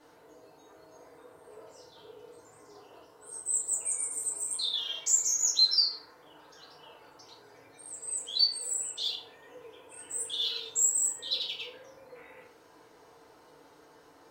This is a European robin singing. It was recorded on the morning of 17th February, 2018 at Wrabness in Essex, UK. Recorded using a Sennheiser K6/ME66 attached to a Zoom H5.
The recording was edited with Audacity. No changes have been made to volume, pitch, etc. The only editing done has been to remove unwanted sounds. This has resulted in some shortening of intervals.
birdsong, European-robin, field-recording, nature